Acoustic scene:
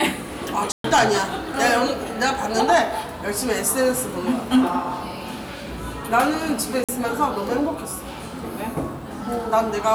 cafe